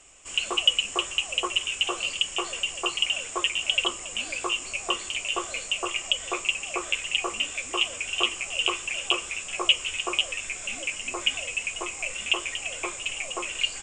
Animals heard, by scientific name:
Boana faber, Dendropsophus minutus, Leptodactylus latrans, Physalaemus cuvieri, Sphaenorhynchus surdus